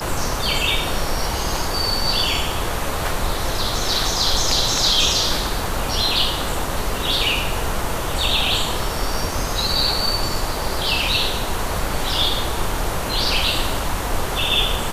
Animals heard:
Black-throated Green Warbler, Ovenbird, Red-eyed Vireo